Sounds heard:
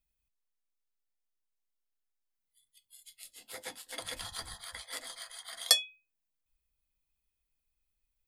cutlery and silverware, domestic sounds and home sounds